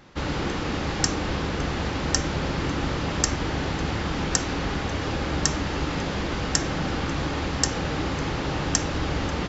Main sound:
valve